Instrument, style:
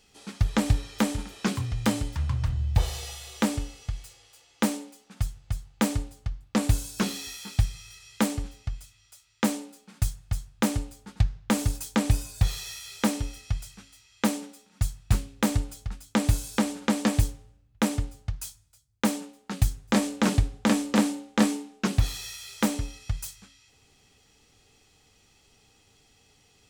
drum kit, funk